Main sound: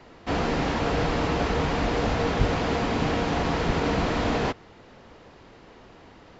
fan